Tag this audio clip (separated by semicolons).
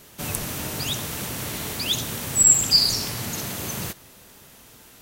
ambiance; birds; donana; field-recording; forest; insects; nature; south-spain; spring